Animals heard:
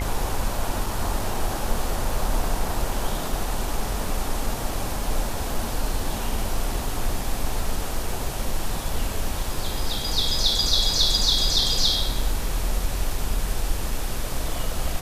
Blue-headed Vireo, Ovenbird